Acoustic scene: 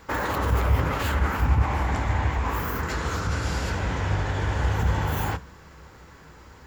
street